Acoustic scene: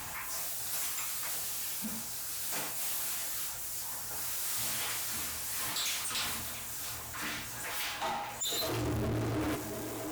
restroom